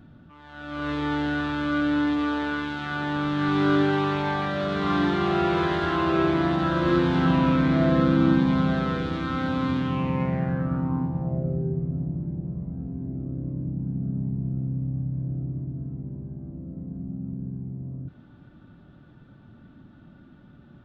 Some good long cinematic pads. Chorus, reverb, blur, multiband compression, a tiny bit of flange, and some bass boost to finish it off.
ambient, dramatic, epic, instrumental, light, melody, pad